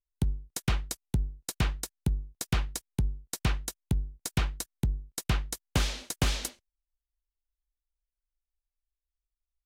Beat without percussion (130 bpm)
drum, dance, 130-bpm, electro, beat, loop